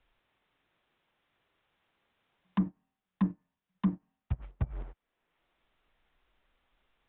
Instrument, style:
drum kit, funk